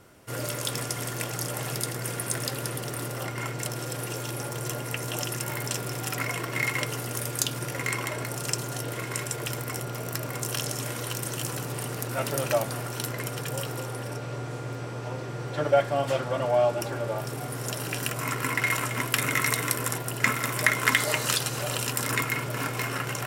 faucet on and then off
This is a recording of a sink at the Folsom St. Coffee Co. in Boulder, Colorado. The water faucet is turned on, water pours slowly into the sink, then the faucet is turned off.